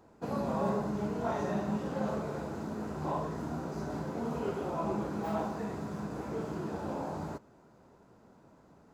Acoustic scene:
restaurant